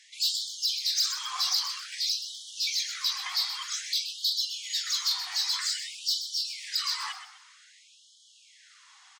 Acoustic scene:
park